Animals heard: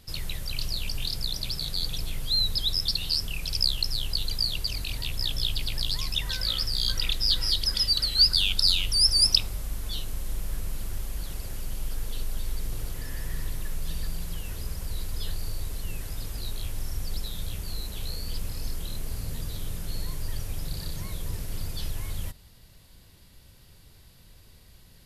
Erckel's Francolin, Eurasian Skylark, Hawaii Amakihi